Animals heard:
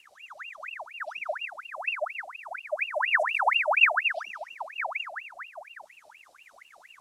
Hawaii Amakihi